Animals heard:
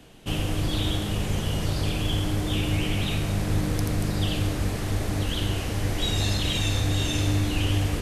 Blue Jay, Red-eyed Vireo, Scarlet Tanager